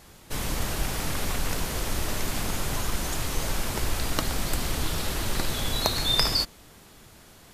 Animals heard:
Black-and-white Warbler, Winter Wren